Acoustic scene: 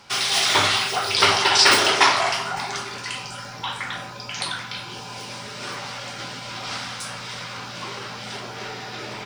restroom